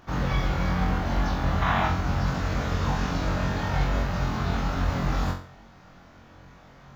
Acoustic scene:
residential area